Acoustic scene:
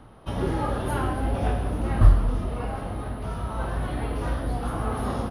cafe